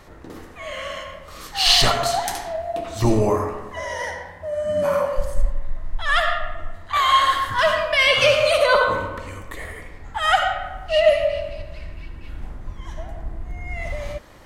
This sound is a mix of others sounds and the male voice is me. made this as a possible soundtrack to a vid I'm thinking of.
11linda (username on here and other websites)
Ashley Eddy (Real name).
336660__chrillz3r__door-metal-opening-and-closing
342566__inspectorj__sewer-soundscape-a
130855__djmastah__cold-cave-a
207861__11linda__lost-confused-hello
216792__klankbeeld__dressmaker-140201-0037
336598__inspectorj__footsteps-concrete-a
364797__11linda__horror-locked-in-scared-female